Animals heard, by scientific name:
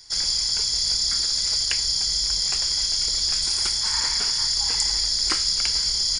Boana albopunctata